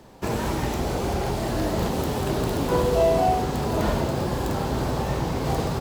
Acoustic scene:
restaurant